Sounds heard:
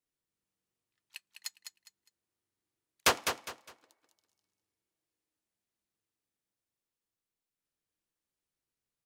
gunshot and gunfire, explosion